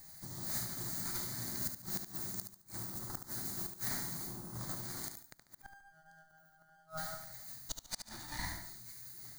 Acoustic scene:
elevator